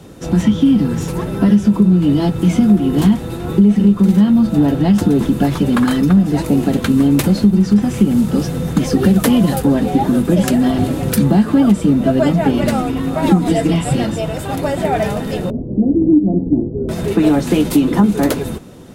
In the airplane
Just sitting on the airplane, waiting for everyone to buckle up and go.
announcement, passengers